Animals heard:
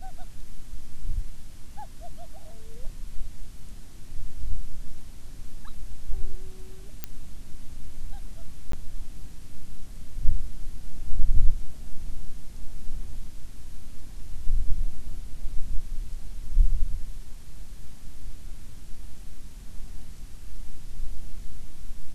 Hawaiian Petrel